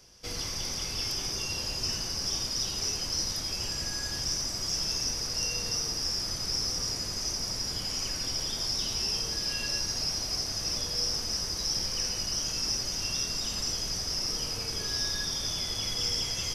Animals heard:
Black-throated Antbird, Buff-throated Saltator, Chestnut-winged Foliage-gleaner, Plumbeous Pigeon, Striped Cuckoo, White-winged Becard